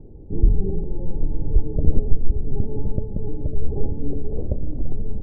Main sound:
mosquito